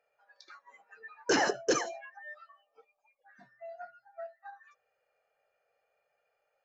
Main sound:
cough